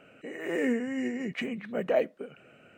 Oldman Change My Diaper
Me groaning like a old man and saying "Change my diapers"